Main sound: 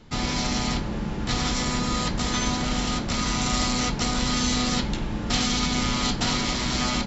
slide rail